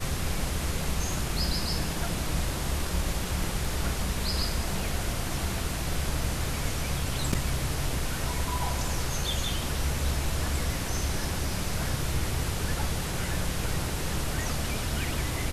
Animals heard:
Yellow-throated Euphonia, unidentified bird